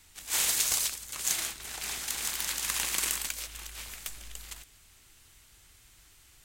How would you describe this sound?
Walking through some bushes
branches, rustle, bush, bushes, shrubbery